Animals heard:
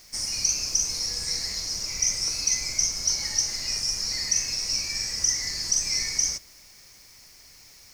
Gray-fronted Dove, Hauxwell's Thrush, Long-billed Woodcreeper, Screaming Piha